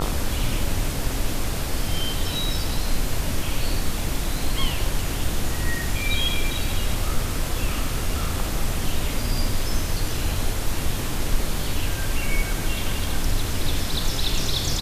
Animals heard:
American Crow, Eastern Wood pewee, Hermit Thrush, Ovenbird, Red-eyed Vireo, Yellow-bellied Sapsucker